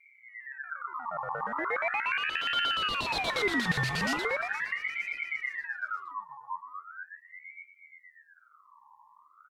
Digi Sweeper 1
Radio Style Sweeper Created in Logic Pro X using the ES1 Synth. Modification of the Bright Swell Pad